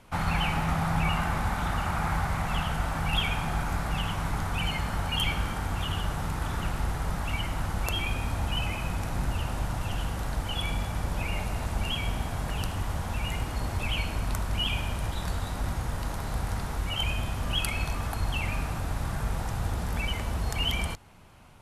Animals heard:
American Robin, Blue Jay